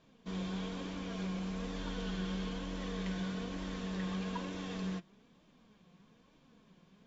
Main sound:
pump